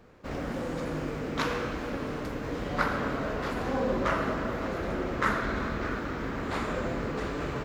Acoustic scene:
subway station